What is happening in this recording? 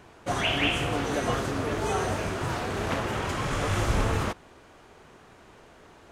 street old city wood sidewalk traffic mopeds slight echo cafe voices Marseille, France MS
city, France, Marseille, mopeds, old, sidewalk, street, traffic, wood